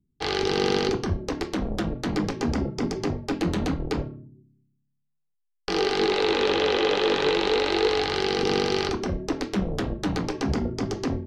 rhythm balls
A rhythmic variation of my balls sample. Part of my Electronica sample pack.
atmosphere, ball, bouncing, drum, electro, electronic, electronica, music, noise, percussion, processed, rhythmic, synth